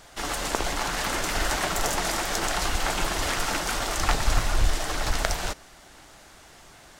Recorded on samsung galaxy ace
Heavy rain and loud overhead thunder